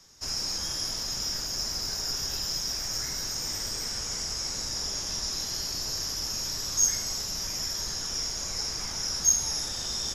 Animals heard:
Chestnut-winged Foliage-gleaner, unidentified bird